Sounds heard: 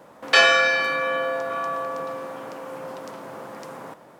church bell, bell